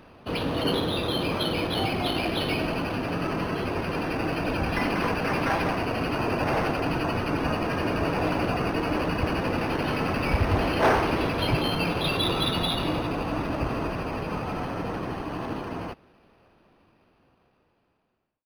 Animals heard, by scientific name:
Lyristes plebejus